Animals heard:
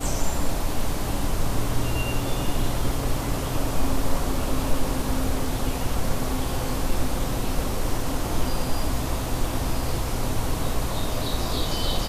Black-throated Green Warbler, Blackburnian Warbler, Hermit Thrush, Ovenbird